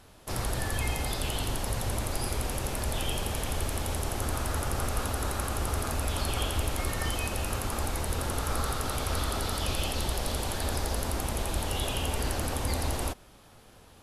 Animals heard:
Red-eyed Vireo, Wood Thrush